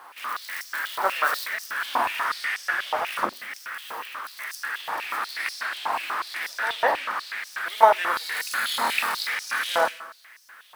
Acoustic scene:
street